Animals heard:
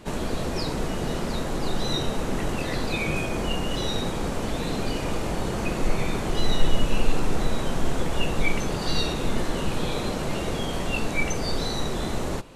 Apapane, Hawaii Amakihi, Iiwi